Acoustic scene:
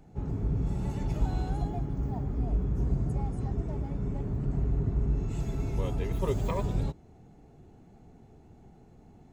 car